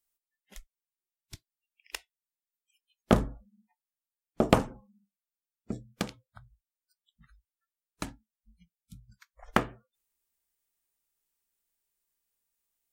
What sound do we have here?
Bouger truc - denoisé
Playing with my phone to imitate the sound of someone playing or analyzing a thing.
Recorded with a Zoom H2N - denoised with audacity